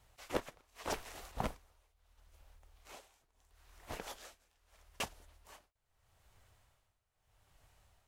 BODY FALL - STAGGER - GET UP
Body stumbles and falls to ground, then staggers and gets up.
body, fall, feet, footsteps, ground, scuff, stagger, stumble, trip